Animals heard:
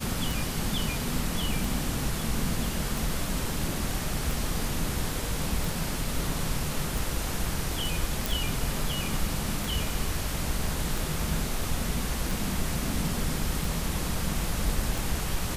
American Robin, Steller's Jay